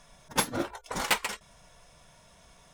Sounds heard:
tools